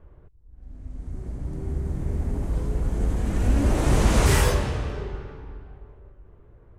Orchestra Cluster Hit (120 BPM)
Cinematic Cluster Hit with a small orchestra touch.
Cinematic, Cluster, Effect, FX, Film, Hit, Movie, Sound